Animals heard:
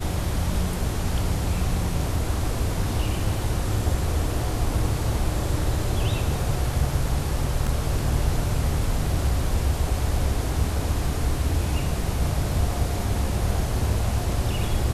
Red-eyed Vireo